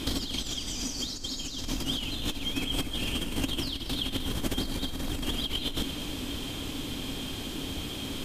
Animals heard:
Chestnut-sided Warbler, Red-eyed Vireo, Scarlet Tanager